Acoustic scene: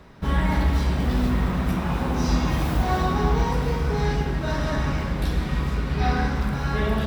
restaurant